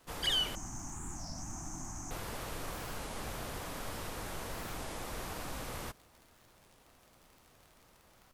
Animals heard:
Northern Flicker